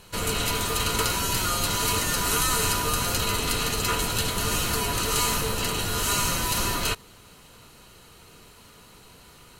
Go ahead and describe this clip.
water on a stove
A before-boiling sound of water in a pot on a stove.
When I first heard it,I took it as a nice guiter sound on a radio somewhere far away.
Recorded with Rode NT-1A,Roland FA101,macbook pro and Tracktion 4.1.8.
file.
boil, water, stove, pan, before-boiling, pot